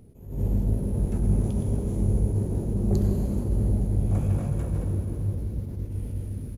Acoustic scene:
elevator